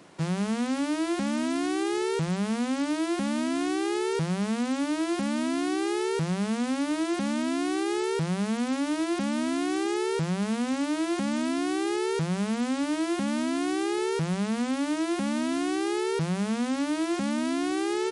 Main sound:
alarm